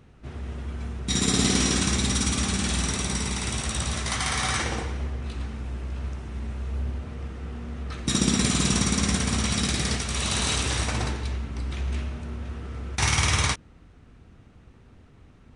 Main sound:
jackhammer